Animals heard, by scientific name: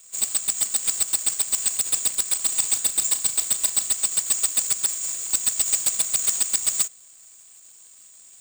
Allonemobius tinnulus